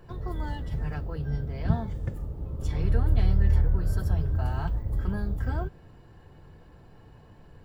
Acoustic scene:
car